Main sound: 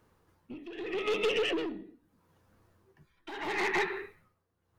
throat clearing